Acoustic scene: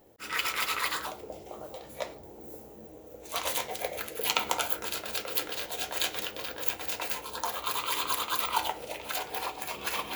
restroom